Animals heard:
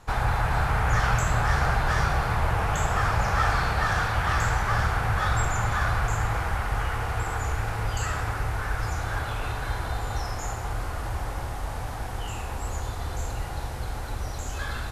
American Crow, Black-capped Chickadee, Gray Catbird, Northern Cardinal, Veery